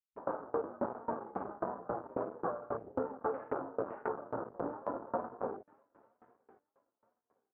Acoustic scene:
crowded indoor